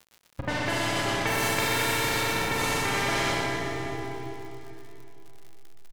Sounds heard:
electric guitar, guitar, plucked string instrument, musical instrument, music